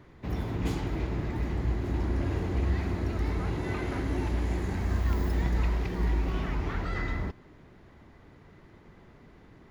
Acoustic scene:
residential area